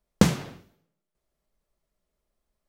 HAIR ROCK SNARE 002
Processed real snare drums from various sources. This snare sample has lots of processing and partials to create a huge sound reminiscent of eighties "hair rock" records.